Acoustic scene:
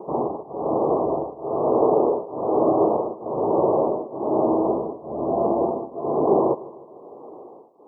residential area